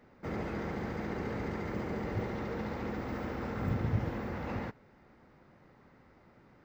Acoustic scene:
street